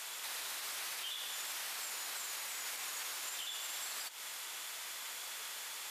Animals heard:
Western Tanager, Yellow-rumped Warbler